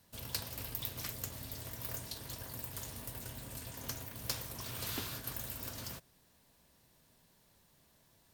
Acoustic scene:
kitchen